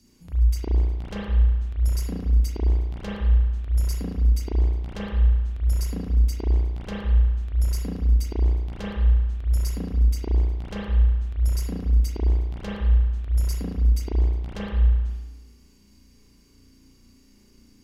shot sound 1-Audio
ambient, effect, minimal, musical, sound, sound-design, tech